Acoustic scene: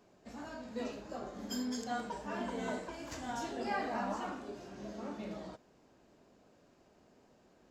crowded indoor